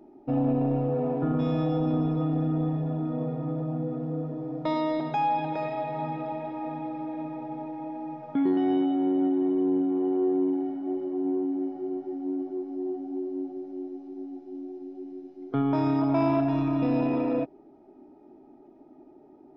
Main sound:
guitar